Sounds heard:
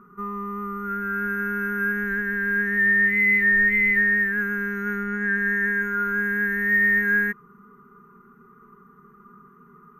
singing, human voice